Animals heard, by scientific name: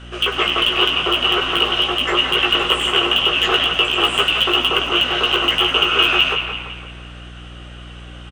Boana faber, Dendropsophus nahdereri, Leptodactylus latrans, Physalaemus cuvieri, Scinax perereca, Sphaenorhynchus surdus